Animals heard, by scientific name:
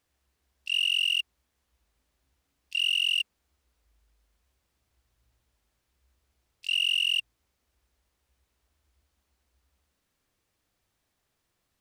Oecanthus pellucens